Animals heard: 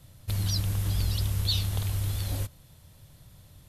Hawaii Amakihi